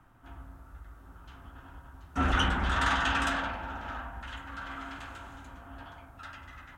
carousel playground piezo
a spinning metal carousel at the playground.
2x piezo-> piezo preamp-> PCM M10.
carousel, merry-go-round, piezo, platform, playground, recording, rotating, stereo